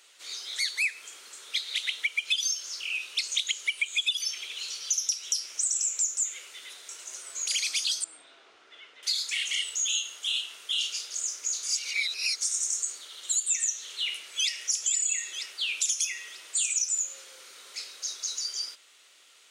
1128cows and songthrush
Valley in the Sauerland mountain region at nightfall, with songs of songthrushes and moowing cows in the background, sound of a brook. Vivanco EM35 on parabolic dish with preamp into Marantz PMD 671.
song, nature, field-recording, evening, forest, birds, cows, spring, thrush